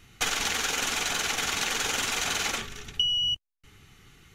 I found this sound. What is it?
Using the JB LUXX money counter this sound effect was recorded using the V8 Sound Card and an omnidirectional patterned condenser mic.
counting, money, OWI